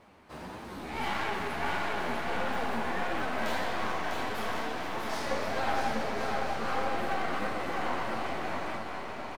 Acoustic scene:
subway station